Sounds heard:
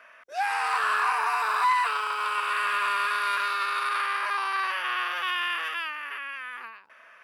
screaming, human voice